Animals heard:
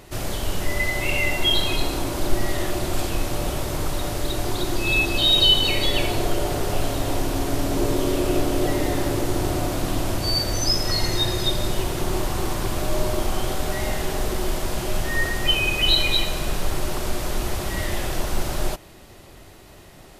Blue Jay, Hermit Thrush, Ovenbird